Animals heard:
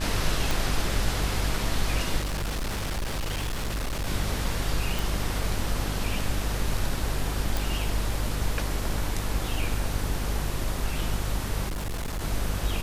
Red-eyed Vireo